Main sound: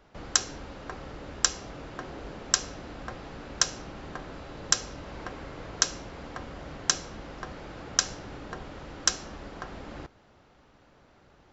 valve